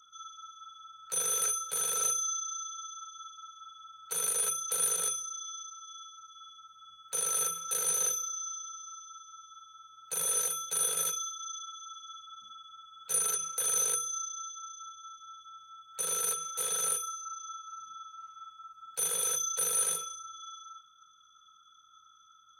Old Telephone Ring
Old style telephone ring, (with a real bell) used by Australian and British phone systems, remixed, many thanks to the original recorder who had to put up with loud kids, noisy mates with cell phones who stomp across the floor and wives that talk when they are recording.